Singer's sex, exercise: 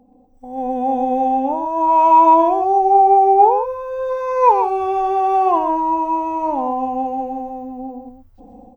male, arpeggios